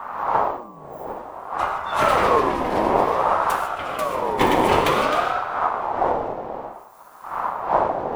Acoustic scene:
elevator